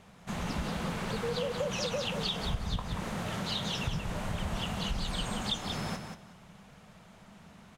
Chickens in Tarkastad
Classic Chicken crow in the small town of Tarkastad, Eastern Cape, South Africa.
Some other birds chirping inbetween!